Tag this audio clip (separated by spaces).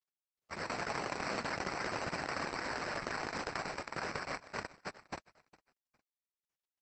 crumbling paper